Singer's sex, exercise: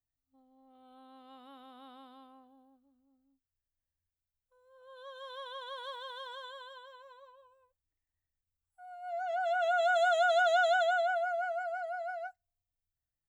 female, long tones